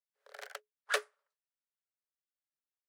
Regular wooden bow